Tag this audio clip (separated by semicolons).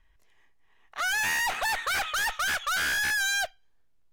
giggle; female; laughing; laugh